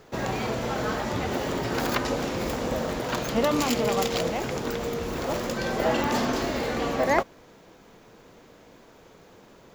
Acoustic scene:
crowded indoor